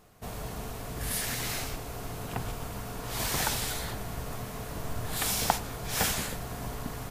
fh Paper Swipe 01 01
swiping paper over table surface